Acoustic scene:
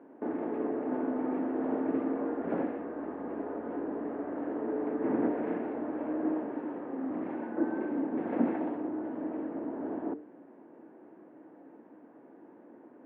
bus